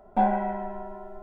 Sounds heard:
gong, percussion, musical instrument, music